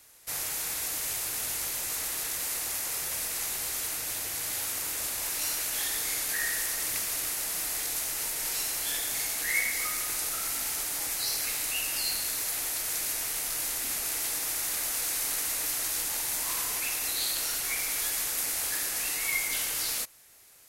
This is a quiet ambiance in an indoor jungle, with a waterfall and the song of a Bali Starling throughout.